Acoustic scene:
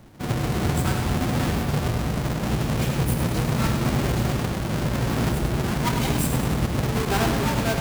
subway